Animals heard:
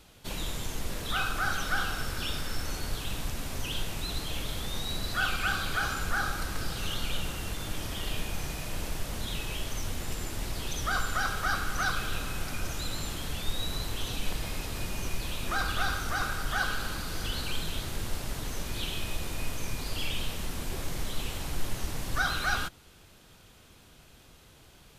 American Crow, Black-throated Green Warbler, Cedar Waxwing, Eastern Wood pewee, Red-eyed Vireo, Tufted Titmouse